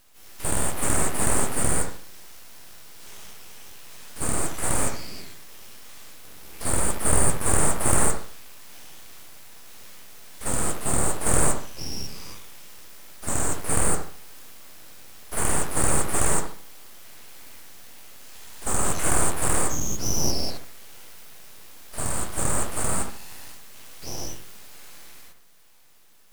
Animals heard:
Common Bulbul, Gray-backed Camaroptera